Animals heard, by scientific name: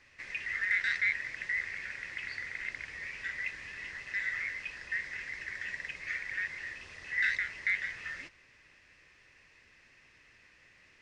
Boana bischoffi, Boana leptolineata, Sphaenorhynchus surdus